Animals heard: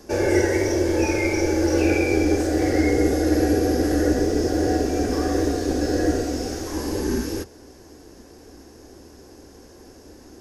Hauxwell's Thrush, unidentified bird